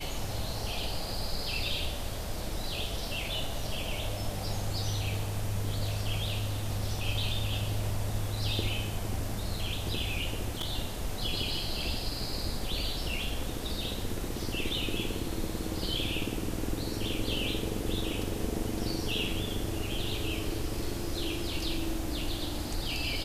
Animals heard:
Ovenbird, Pine Warbler, Red-eyed Vireo